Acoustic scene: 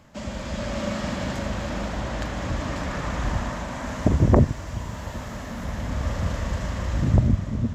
street